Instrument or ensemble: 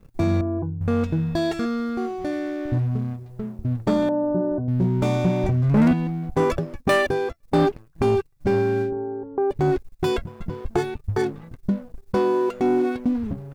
acoustic guitar